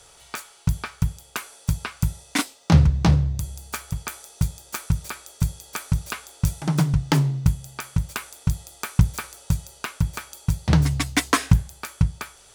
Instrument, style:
drum kit, latin